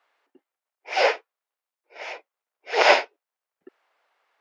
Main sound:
sniff